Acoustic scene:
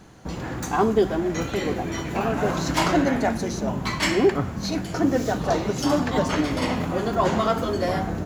restaurant